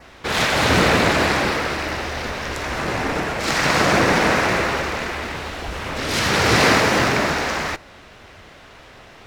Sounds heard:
waves and surf, ocean, water